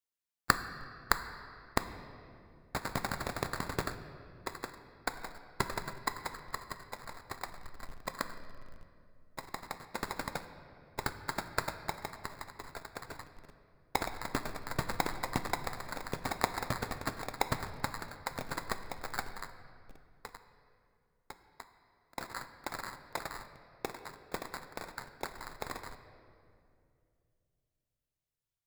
Keyboard Typing Sounds
Typing sounds from the keyboard module of a Xerox Memeorywriter 6016 typewriter. It uses brother dome and foil switches that have an oddly frog-like sound. The first 4 sounds are me snapping my fingers.
keystroke, mechanical, typewriter, typing, keyboard, vintage